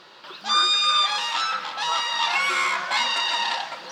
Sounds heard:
bird, fowl, wild animals, animal, livestock and farm animals and working animals